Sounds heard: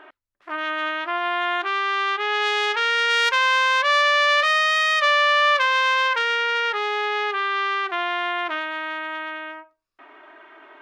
trumpet, brass instrument, musical instrument, music